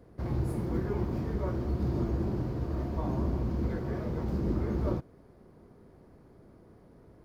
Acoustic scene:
subway